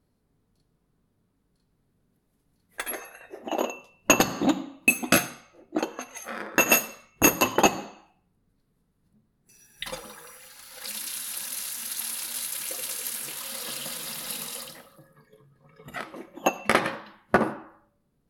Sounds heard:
cutlery dishes, running water